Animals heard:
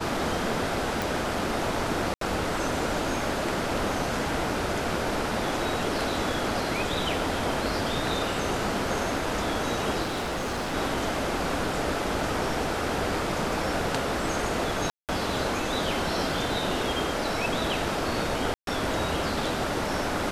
Rufous-breasted Wren